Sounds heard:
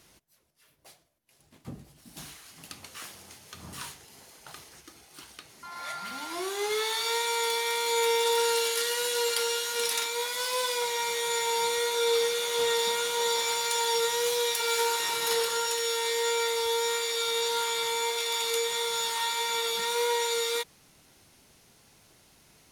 footsteps, vacuum cleaner